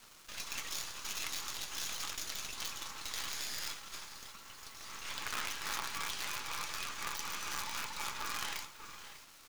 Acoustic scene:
kitchen